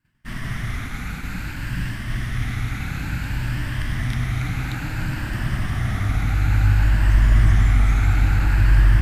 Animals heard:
Blackburnian Warbler